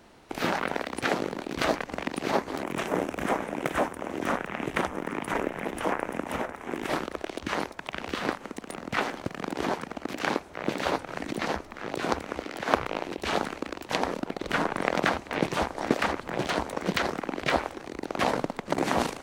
footsteps snow crunchy close metallic clink
Close recording of a single person's footsteps in the snow on a winter's day. The snow was dry, so the sound is crunchy. Clothes/zippers can be heard clinking. Recorded using a Neumann KMR 81i, sound devices 744 T.